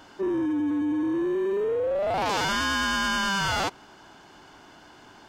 quantum radio snap114
Experimental QM synthesis resulting sound.
experimental, drone, sci-fi, noise, soundeffect